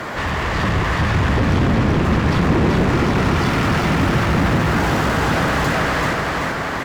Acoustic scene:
residential area